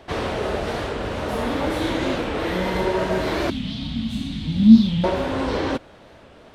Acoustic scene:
subway station